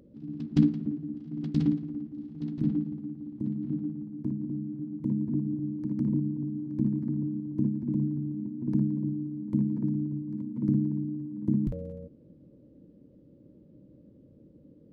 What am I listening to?
dub perc 005
percussive effectsounds for ambiences
percussion, sounddesign, reaktor, drums, experimental, dub